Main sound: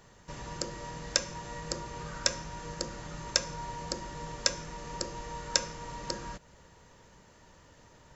valve